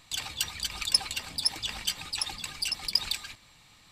Swing loop 3
squeaky spinney thingy, acoustic recording, sampled and looped with a k2000. long loop
loop, rhythmic, percussion